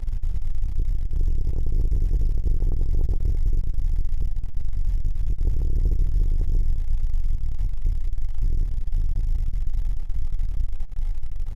Mars field recording (NASA)
Soundscape recording from the Perseverance rover, Feb. 20, 2021. Jezero Crater, Mars.
ambiant, field-recording, hum, machine, mars, nasa, space, whirring, wind